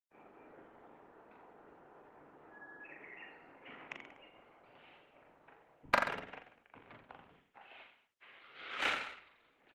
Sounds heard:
footsteps, window open close